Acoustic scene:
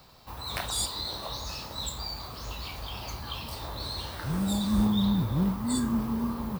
park